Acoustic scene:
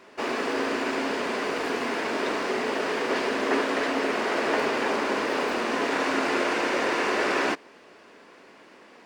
street